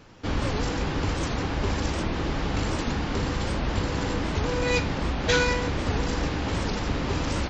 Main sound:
slide rail